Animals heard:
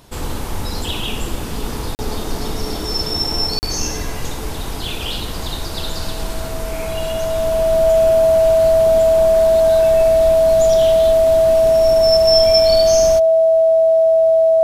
Black-capped Chickadee, Black-throated Green Warbler, Blue Jay, Ovenbird, Red-eyed Vireo, Wood Thrush